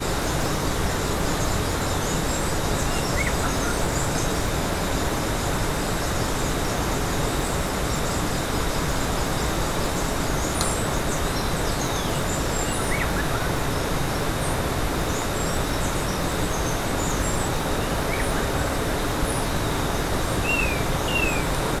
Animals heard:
Black-capped Tanager, Golden-faced Tyrannulet, Steely-vented Hummingbird, Whiskered Wren